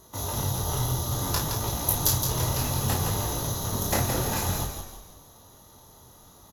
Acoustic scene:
kitchen